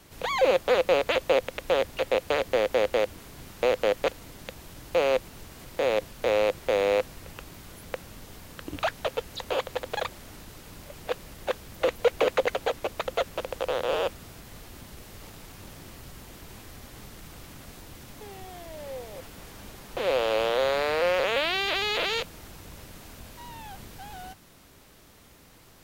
Me playing on my crackle-box I made myself. Recorded on a cheap mic. 3.47 min of nice Samples. You need to cut by yourself.